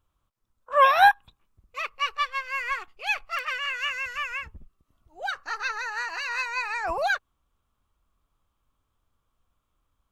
Grito Espantapajaros Animacion
Animacion, Grito, Espantapajaros